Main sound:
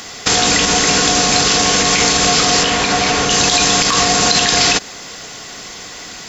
pump